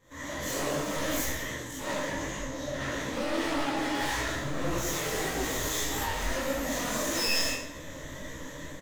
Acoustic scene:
crowded indoor